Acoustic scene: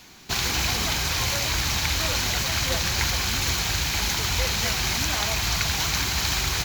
park